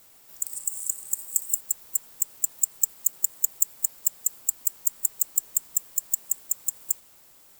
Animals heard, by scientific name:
Decticus albifrons